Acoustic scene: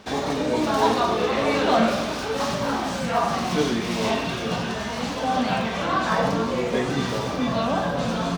cafe